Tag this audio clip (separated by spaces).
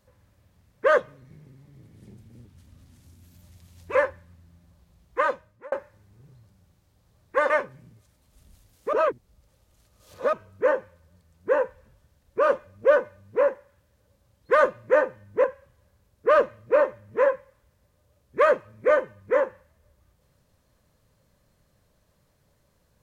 Animals Barking Dog Field-Recording Finland Finnish-Broadcasting-Company Haukku Haukkua Koira Pets Soundfx Tehosteet Yle Yleisradio